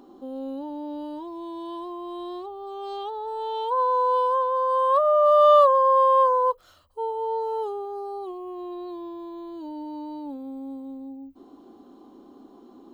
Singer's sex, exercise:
female, scales